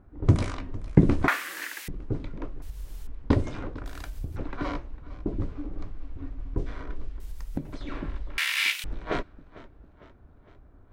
18 Footsteps on wood; present; near; second floor
Footsteps on wood; present; near; second floor
squeaky